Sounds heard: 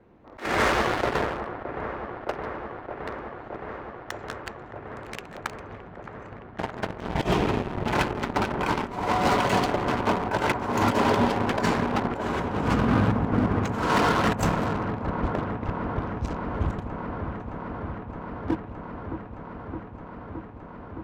door open close, footsteps, keychain